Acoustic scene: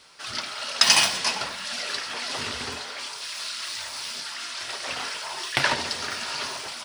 kitchen